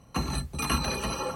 Drawing Metal Pole Through Metal Hole 4
Scraping a heavy iron rod (handle) against and through iron vice.
Noise reduction and corrective eq performed.